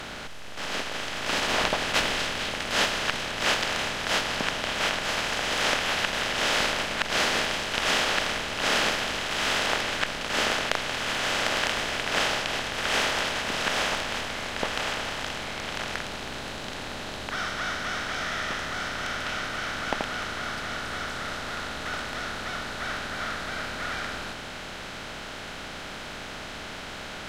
walking in the woods in Johnson City, NY, Sept 28, 2015
recorded on a pocket MP3 player with built-in mic, I added a limiter, no other processing
some crows joined in at the end